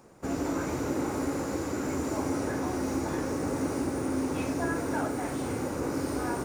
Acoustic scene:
subway